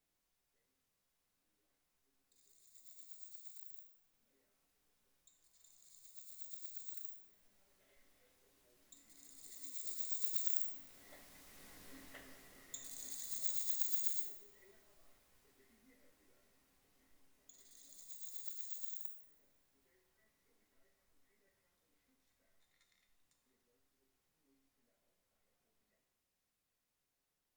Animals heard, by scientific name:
Parnassiana tymphrestos